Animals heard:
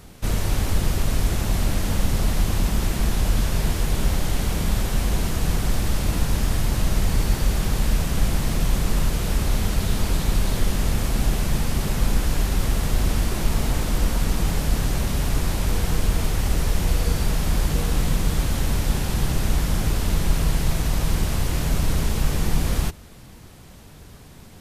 Black-throated Green Warbler, Mourning Dove, Ovenbird